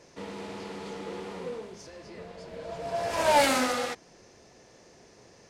Recorded from Grandstand 1, Circuit Gilles Villeneuve, Montreal GP Practice 1
F1, Formula-one, Montreal